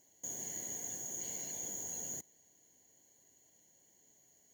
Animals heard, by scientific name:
Phaneroptera nana